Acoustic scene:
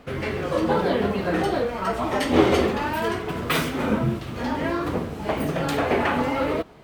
restaurant